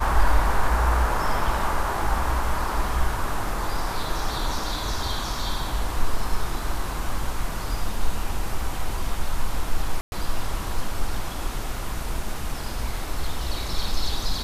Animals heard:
Ovenbird, Red-eyed Vireo